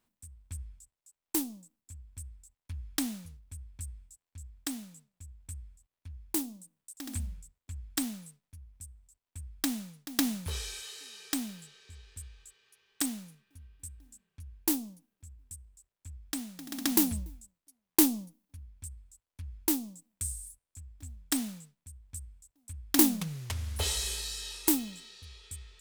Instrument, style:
drum kit, blues